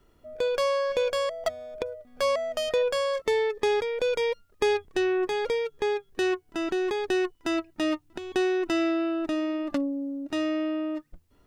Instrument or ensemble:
acoustic guitar